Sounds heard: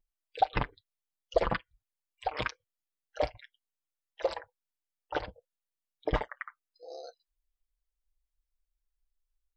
liquid